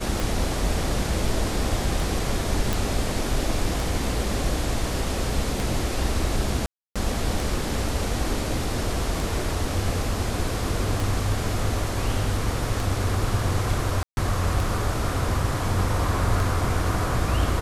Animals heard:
Great Crested Flycatcher